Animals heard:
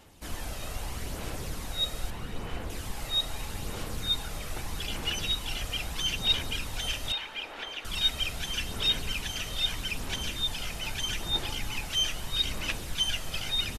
Crested Francolin, Pygmy Batis